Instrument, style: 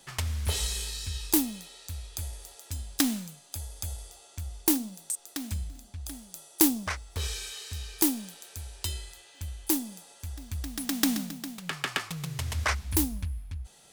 drum kit, blues